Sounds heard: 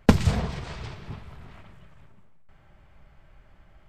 fireworks, explosion